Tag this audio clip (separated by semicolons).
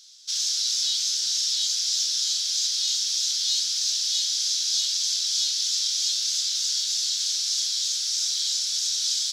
insects; field-recording; nature; summer; cicadas; locusts